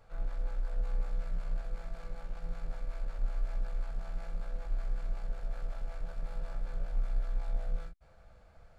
Corentin ANDRÉ SpacePodThrusters OLD
This is an old version, non loopable and was, until now, not licensed properly.
You can find the loopable version under the same name : SpacePodThrusters
Sound designed for a small spaceship in a cartoon.
All processed via VSTi.s and FXs.
Made on 11/05/2018 in Reaper 5.
Have fun !
drive, engine, future, futuristic, fx, machine, motor, sci-fi, scifi, space, spaceship, thrusters, vehicle